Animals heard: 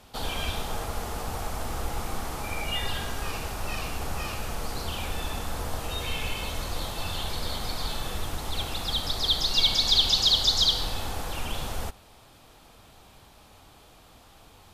Blue Jay, Ovenbird, Red-eyed Vireo, Wood Thrush